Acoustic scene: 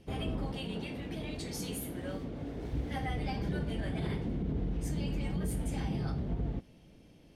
subway